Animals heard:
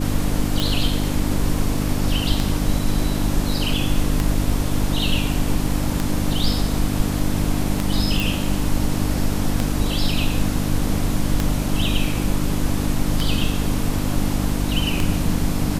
Black-throated Green Warbler, Red-eyed Vireo